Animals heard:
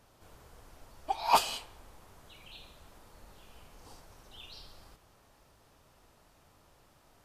Red-eyed Vireo